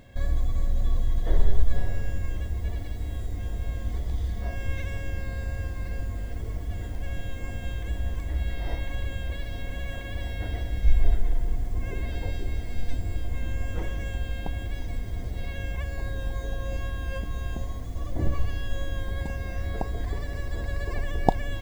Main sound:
mosquito